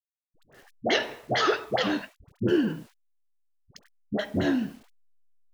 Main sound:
throat clearing